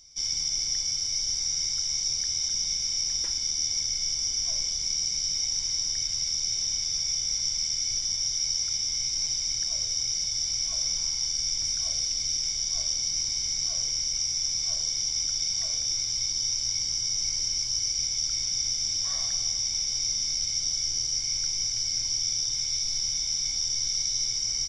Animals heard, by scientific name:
Boana albopunctata, Physalaemus cuvieri